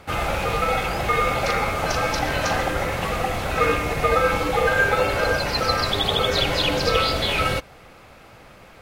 Several different Cowbells recorded outdoor, Birds chirping, countryside athmosphere. Recorded with a Sony-Fieldrecorder, built-in microphones. Mörlialp, Switzerland,
Athmosphere, Bird, Cowbell, Nature, Outdoor, countryside